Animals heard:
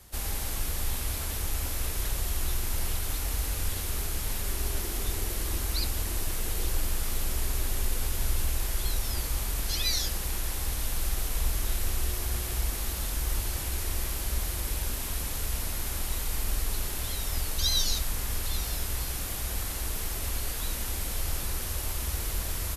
Hawaii Amakihi